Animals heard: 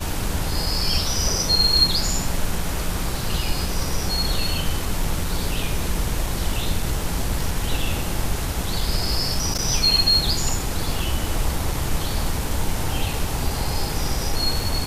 Black-throated Green Warbler, Red-eyed Vireo